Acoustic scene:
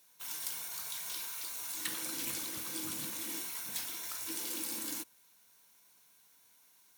restroom